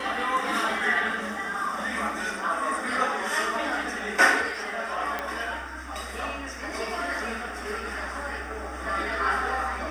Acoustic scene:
crowded indoor